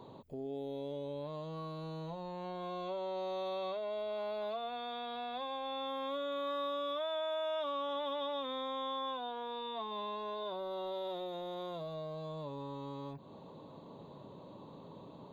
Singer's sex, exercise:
male, scales